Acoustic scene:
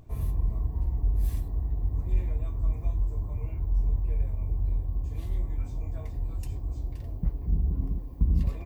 car